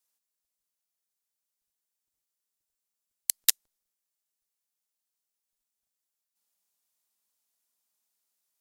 cocking dragoon
Audio of a dragoon pistol being cocked. It was probably an Italian copy of an American-made unit. May require some trimming and buffing. I think I recorded this with an AKG Perception 200 using Cool Edit -- and I did it to get my room-mate to leave (after we recorded the sounds of several of his guns and a sword .